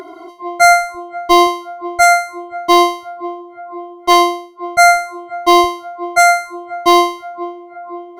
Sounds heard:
ringtone, telephone, alarm